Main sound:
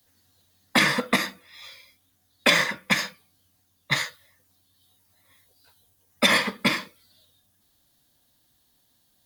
cough